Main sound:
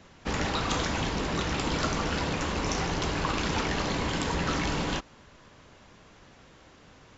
pump